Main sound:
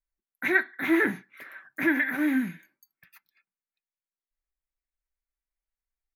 throat clearing